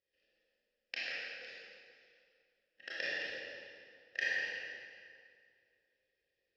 Stapling papers with a medium sized manual stapler. Multiple takes, slow and fast ones.
Recorded with a RØDE Videomic from close range.
Processed slightly for lower noise.
environmental-sounds-research, office, stapler